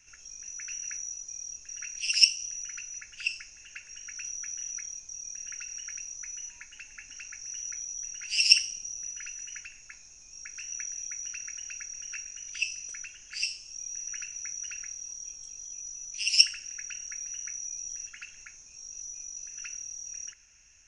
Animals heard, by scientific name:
Dendropsophus minutus, Leptodactylus podicipinus